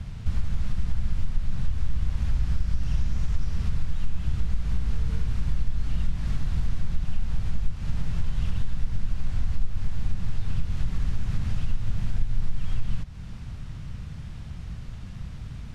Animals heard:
Northern Parula, Ovenbird, Red-eyed Vireo